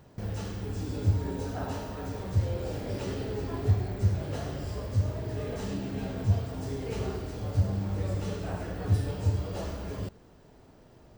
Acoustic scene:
cafe